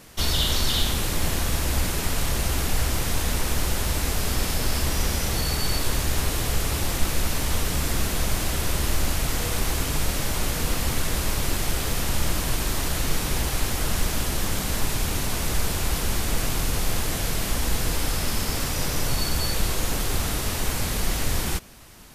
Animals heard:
Black-throated Green Warbler, Ovenbird